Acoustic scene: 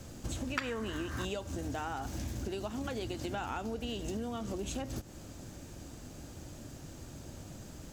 crowded indoor